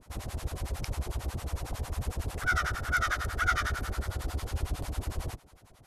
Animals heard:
American Crow